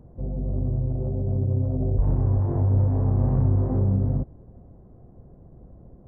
Atmospheric Background 120 C
Drone type sound, mixed timbers. metallic container.
Recorded in FL Studio (D.A.W.) RealTek HD
Casio CTK-2400 AMT.
Usage: Useful for background/mystery suspense works. Submarines. Metal influences. Drifting waves, illusive. dream-state. Dark world.
white-noise, weird, drama, atmosphere, phantom, ambience, pad, drone, suspense, sinister, general-noise, soundscape, background-sound, atoms, space, background, haunted, Gothic, bogey, thrill, atmospheric, ambient, ambiance, atmo, film-audio